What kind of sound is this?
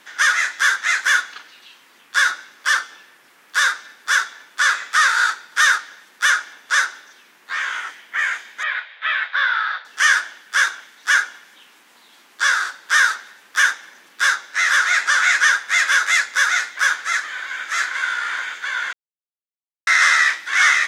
These crows were going crazy in my Los Angeles neighborhood, so I had to record them.
Recorded with: Sanken CS-1e, Sound Devices 702t